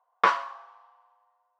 Unlayered Snare hits. Tama Silverstar birch snare drum recorded with a single sm-57. Various Microphone angles and damping amounts.
drum, shot, sm-57, Snare, unlayered